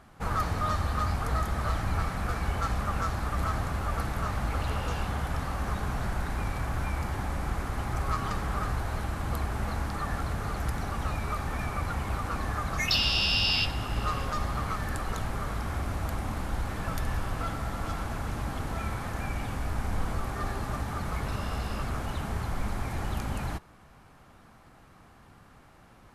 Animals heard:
Blue Jay, Canada Goose, Northern Cardinal, Red-winged Blackbird, Tufted Titmouse